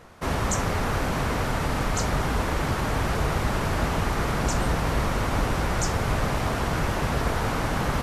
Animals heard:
unidentified bird